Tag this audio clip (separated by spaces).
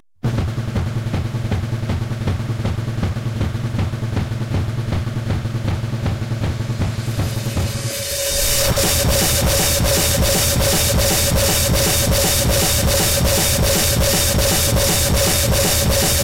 beat dance house